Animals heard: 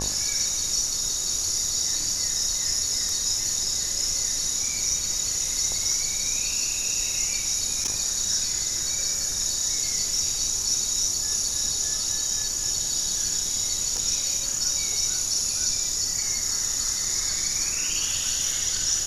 Amazonian Trogon, Black-faced Antthrush, Goeldi's Antbird, Gray-fronted Dove, Hauxwell's Thrush, Plain-winged Antshrike, Spot-winged Antshrike, Striped Woodcreeper, unidentified bird